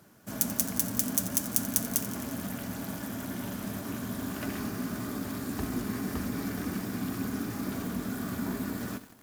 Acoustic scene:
kitchen